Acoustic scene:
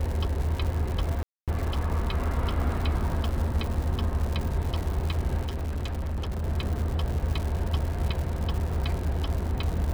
car